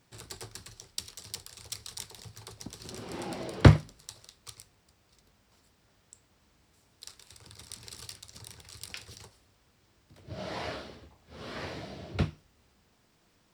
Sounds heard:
keyboard typing, wardrobe drawer open close